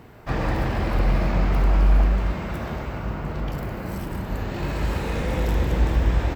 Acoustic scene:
street